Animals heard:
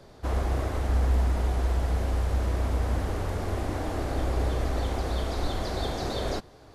Ovenbird